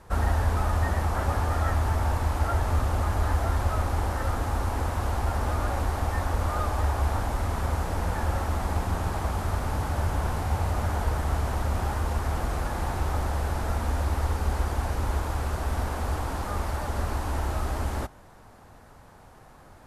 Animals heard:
Canada Goose